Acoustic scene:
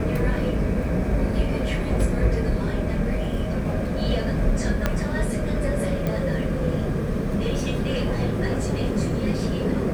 subway